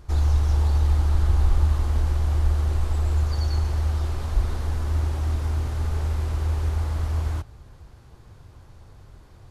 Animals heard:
Red-winged Blackbird, Yellow Warbler